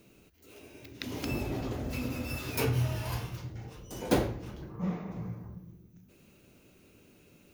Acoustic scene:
elevator